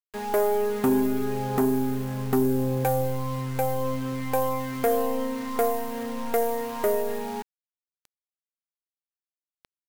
Created using ableton. 120bpm.
loop, synth, techno